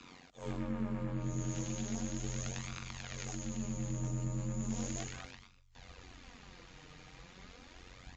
Radio Low Buzz 1
some "natural" and due to hardware used radio interferences